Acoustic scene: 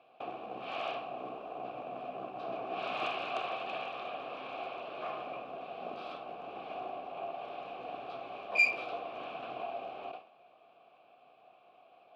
elevator